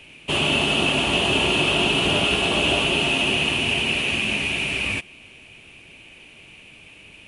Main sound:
power saw